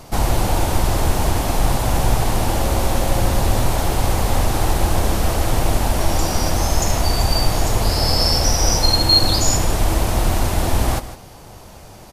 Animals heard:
Black-throated Green Warbler